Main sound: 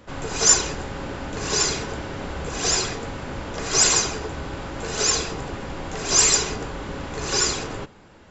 slide rail